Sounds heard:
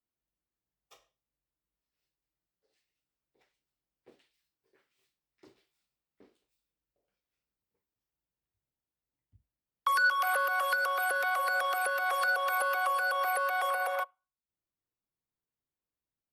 footsteps, light switch, phone ringing